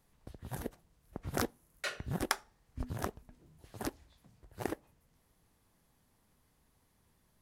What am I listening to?
Here are the sounds recorded from various objects.
france, glue, lapoterie, mysounds, rennes